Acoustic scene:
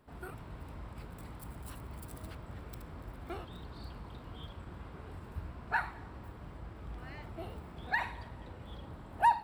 park